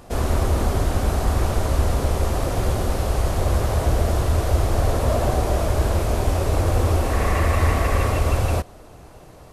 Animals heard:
Northern Flicker, unidentified bird